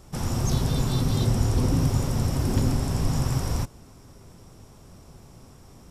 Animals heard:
Black-capped Chickadee